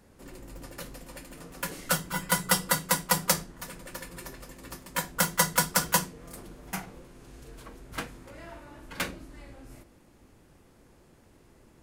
golpes cafetera 1
shop, bar, coffe, things